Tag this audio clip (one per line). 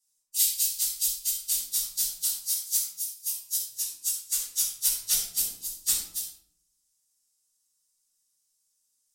papaver
drum
shot
shaker
foley
one
perc-sound
shake
opium
percussion
perc-hit
groove
steady
gentle
shaking
poppy
drum-hit
nature
rhytm
rhythm
realistic
seeds